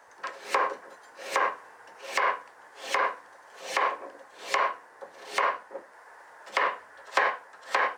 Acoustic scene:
kitchen